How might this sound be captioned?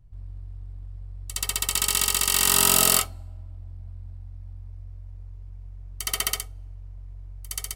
Stick in fan
clicking, fan, Stick